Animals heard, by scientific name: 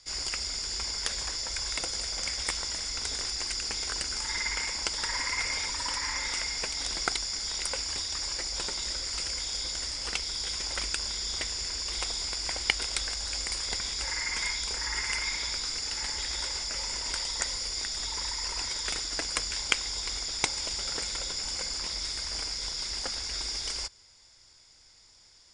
Boana albopunctata, Dendropsophus cruzi